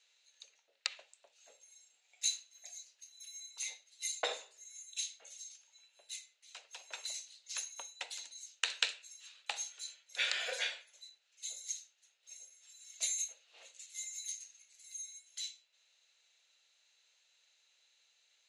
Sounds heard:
keyboard typing, keychain